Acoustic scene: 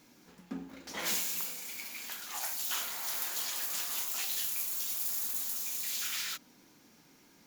restroom